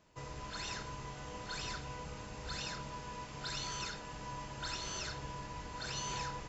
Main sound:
slide rail